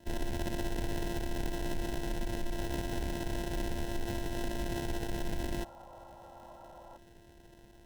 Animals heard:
Hawaii Amakihi